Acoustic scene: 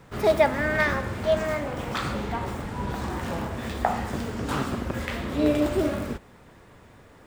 subway station